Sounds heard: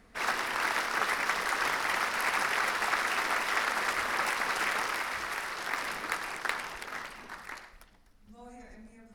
applause, human group actions